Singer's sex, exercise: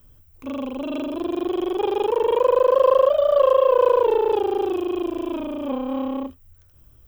female, scales